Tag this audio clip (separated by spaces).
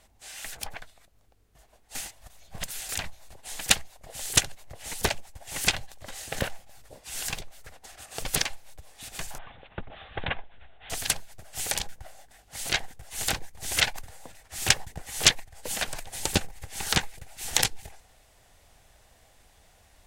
flip book fast turn flipping pages page